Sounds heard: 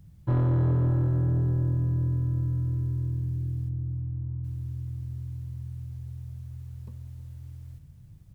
strum, guitar, plucked string instrument, musical instrument, music